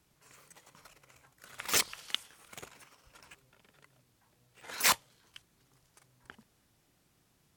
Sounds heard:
tearing